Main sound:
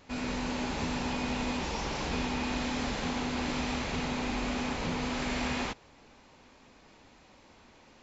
slide rail